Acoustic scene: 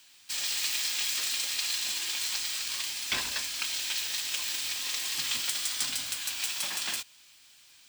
kitchen